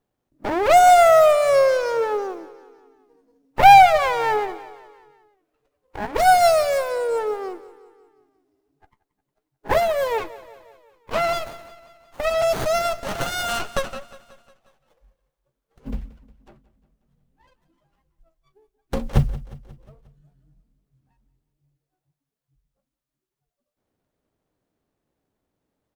This is the sound a small cartoon cartoon character would make when being exjected, shot into space or on a fun ride.
pitched, wee, high, cartoon, we, weeeeee, excited